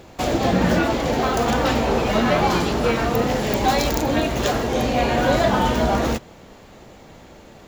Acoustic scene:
crowded indoor